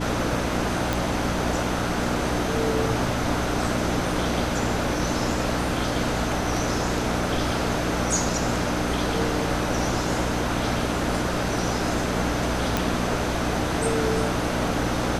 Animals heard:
Rufous-capped Warbler